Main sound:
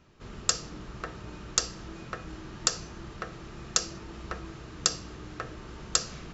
valve